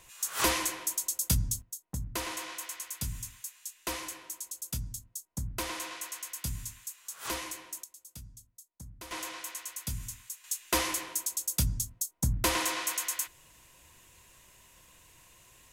Dubstep beat #3 (140 BPM)
Beat created with Logic 9 on Mac. Using VST(s) and Logic effects. Hats and snares are from EZ Drummer and Logic instruments. Mixed and mastered on the same software with Ozone 4.
Hi, i'm an amateur Dubstep producer,
Please come and check my tracks, give feedback if you want. And if you use one of my loops please give me some credit. Everything is free, and will always be. So if you play the game i'll create more and more :). Here is a beat i created ! Enjoy <3
Love
140, drum, dubstep, free, loop, royalty